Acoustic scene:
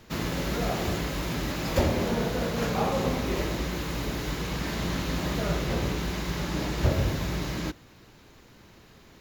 cafe